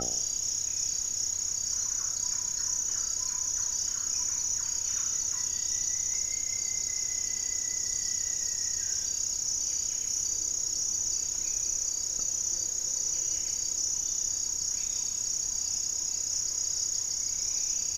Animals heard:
Black-faced Antthrush, Black-tailed Trogon, Buff-breasted Wren, Buff-throated Woodcreeper, Hauxwell's Thrush, Striped Woodcreeper, Thrush-like Wren, Yellow-margined Flycatcher, unidentified bird